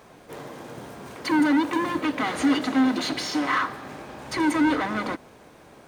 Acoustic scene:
subway station